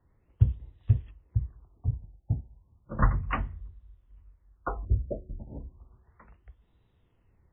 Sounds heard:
door open close, footsteps